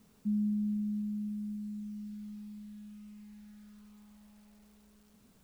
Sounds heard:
piano, keyboard (musical), musical instrument, music